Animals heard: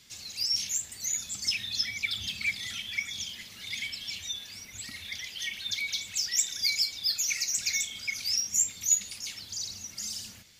Amethyst Sunbird, White-browed Robin-Chat